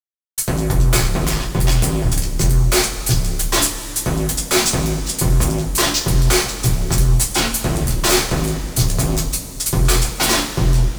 postdubstep-loop1
This is a Post-Dubstep loop I put together in Renoise at 134.
garage, loops, 909, tracker, future, renoise, future-garage, 808, post-dubstep, dubstep